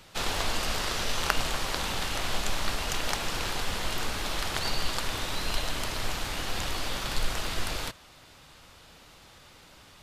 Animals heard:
Eastern Wood pewee